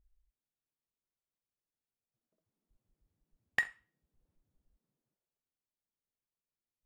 Tapping with two glasses of beer. Take .